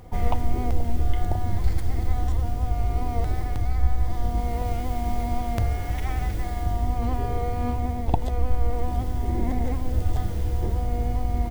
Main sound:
mosquito